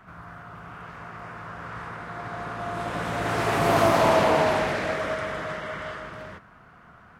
HIGHWAY TRAFFIC passby of cars, trucks and motorbike - 03 meters
Highway traffic, multiple passby of cars, trucks and motorbike, recorded at different distances, stereo AB setup.
Recorded on february 2018, CAEN, FRANCE
Setup : AKG C451 AB setup - Sounddevices 442 - Fostex Fr2le
field-recording, road, cars, Highway, passby, motorbike, traffic, trucks